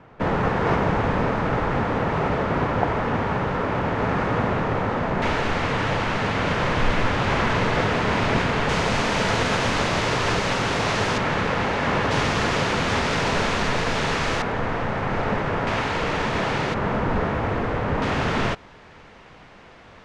Wellen am Meer
Just some wave records
coast, sea, shore, wave